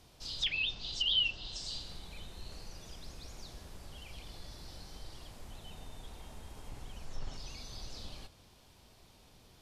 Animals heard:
Black-capped Chickadee, Black-throated Blue Warbler, Chestnut-sided Warbler, Mourning Warbler, Ovenbird, Red-eyed Vireo, Scarlet Tanager